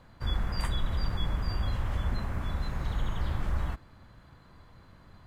Blackbird botanical gardens Aarhus
This blackbird was singing in the Botanical Gardens in Aarhus / Denmark, which are right next to the city centre and contain plants and trees from all over the world. There are some city noises, but its song is magic. Shure WL183 microphones, FEL preamp into R-09HR recorder.
field-recording, aarhus, birdsong, city, blackbird, spring, denmark